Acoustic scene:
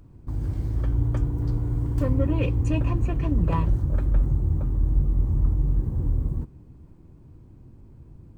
car